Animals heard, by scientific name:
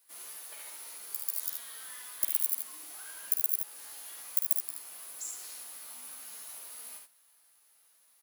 Barbitistes serricauda